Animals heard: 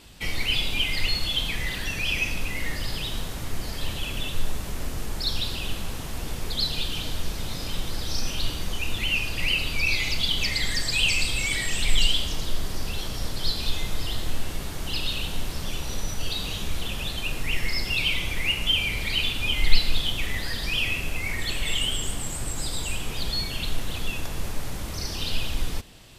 Black-and-white Warbler, Black-capped Chickadee, Black-throated Green Warbler, Ovenbird, Red-eyed Vireo, Rose-breasted Grosbeak